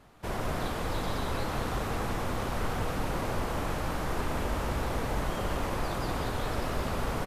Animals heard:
Fox Sparrow, Green-tailed Towhee